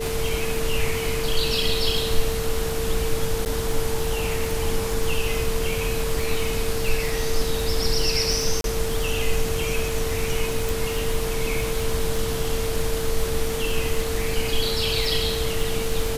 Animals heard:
American Robin, Black-throated Blue Warbler, Mourning Warbler, Veery